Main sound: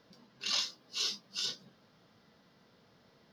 sniff